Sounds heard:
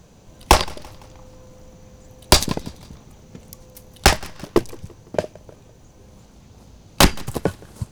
wood